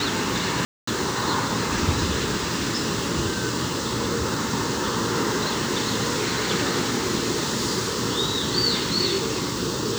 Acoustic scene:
park